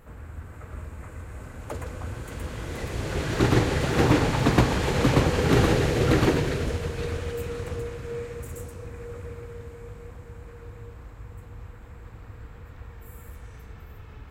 HÉV 2 Trains pass by city CsG
trains, city, field-recording, passby, train, rail